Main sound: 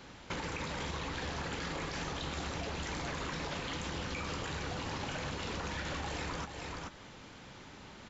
pump